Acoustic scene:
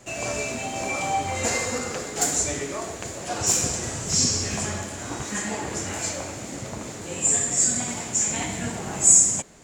subway station